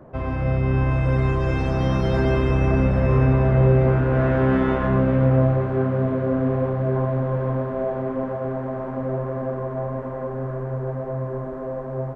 Lonesome Angel
Extremely sad and sentimental drama music
UPDATE: Thank you for over 50 downloads. Let's see if we can make it 100
ambient, chillout, drama, emotional, flute, melancholic, music, new-age, relaxing, sad, sentimental, sleep, soundtrack, synthesizer, underscore, violin